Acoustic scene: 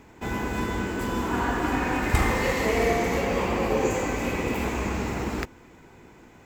subway station